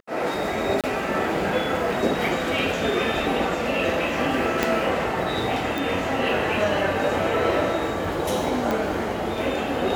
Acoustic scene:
subway station